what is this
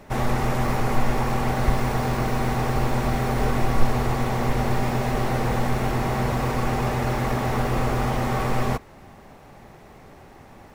Centennial Pool Rainier Police Stn
Side street near police station
Street, Hum, Traffic